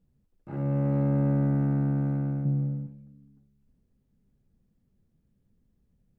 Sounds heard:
bowed string instrument, musical instrument, music